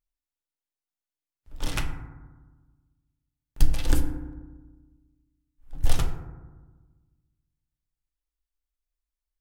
Recorded a window lever to use as a train emergency brake in my audio play.